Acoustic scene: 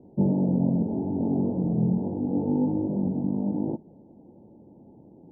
residential area